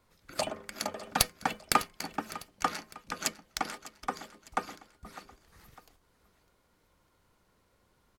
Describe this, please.
Drillpress chuck spinning metalic metal tool workshop 2
a short metalic sound created by spinning a drill chuck by hand.
drillpress, workshop, clang, metalic, drill, metal, press, tool